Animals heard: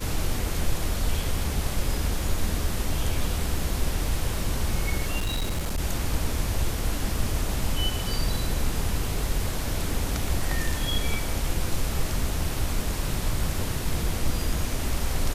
Hermit Thrush